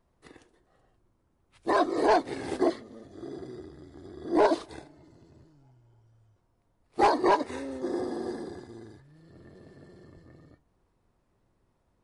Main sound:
dog bark